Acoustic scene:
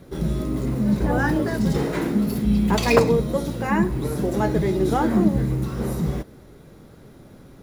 restaurant